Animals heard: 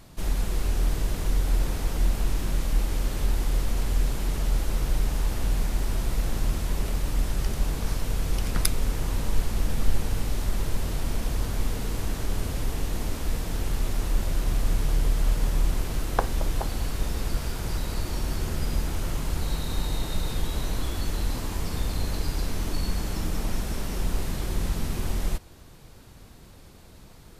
Winter Wren